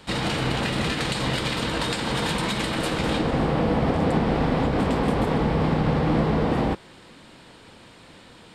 GunRange Mega13
Retracting target at an indoor gun shooting range